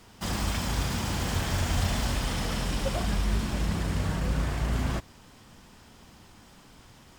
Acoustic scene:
street